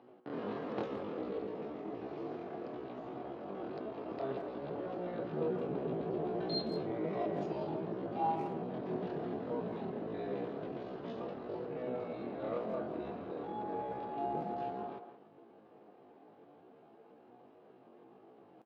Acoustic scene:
bus